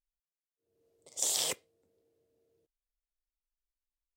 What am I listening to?
A quick over the top licking noise